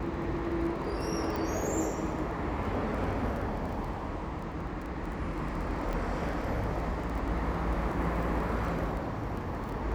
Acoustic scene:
street